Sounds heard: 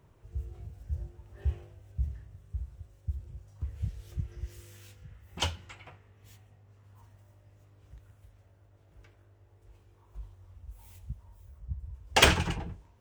coffee machine, door open close, footsteps